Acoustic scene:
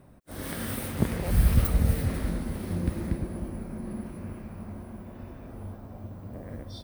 elevator